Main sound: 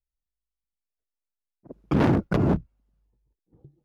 cough